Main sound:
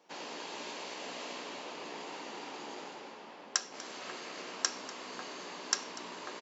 valve